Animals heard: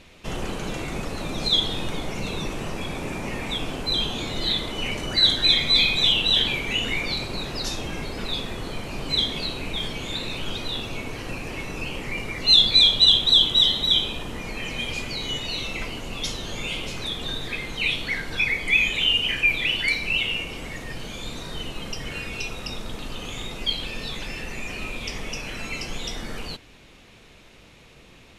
Iiwi, Red-billed Leiothrix